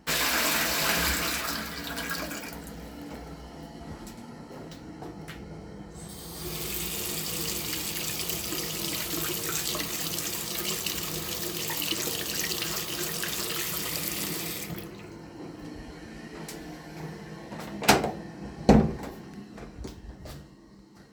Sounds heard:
door open close, running water, toilet flushing